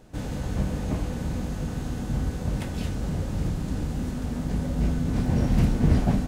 Interior of a subway car (vagón de metro)
Recording in the interior of a suburban in Madrid, Spain. Very clean sound with few people, as it was recorded very early in the morning.
Sound recording by Juan Jose Dominguez.
field-recording, interior, metro, train, suburban, metropolitan